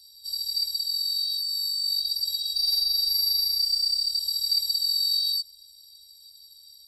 I tried to create the sound that is sometimes generated when the railway wagon's iron wheels do not match the rails in a sharp bend. Took me several minutes with the waveform generator and modulation by means of a tone generator.